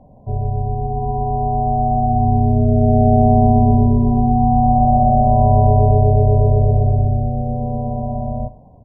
This sample is part of the "SineDrones" sample pack. 2 minutes of pure ambient sine wave. Resembling singing bowls due to some high resonances.